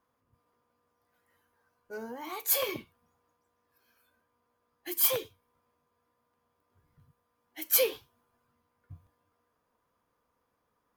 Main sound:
sneeze